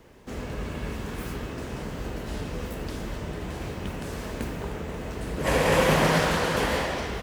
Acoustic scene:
subway station